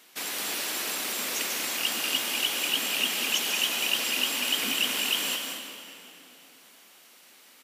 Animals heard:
Yellow-breasted Apalis